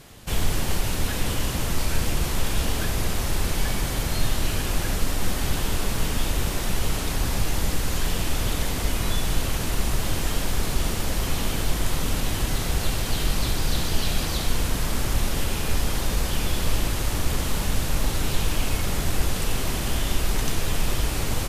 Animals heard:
Ovenbird, Red-eyed Vireo